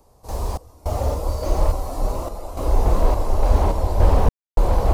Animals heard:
Pacific-slope Flycatcher